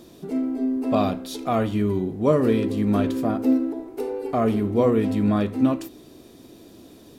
Invest Into Gold Spam Ad
There once was a spammer
With acceptable grammar
His message was boring
A crap deal he was whoring
I just pressed "delete"
And then tried to repeat
His annoying feat
And I added a beat.
This is a homage to being a volunteer user generated content moderator. It is a poorly acted vocal ad read for a fake website to go to and waste money on gold.
ad, advertisement, english, language, male, man, scam, spam, untrustworthy, voice